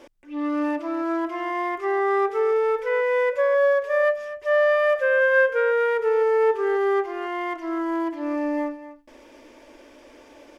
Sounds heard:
wind instrument and woodwind instrument, musical instrument, music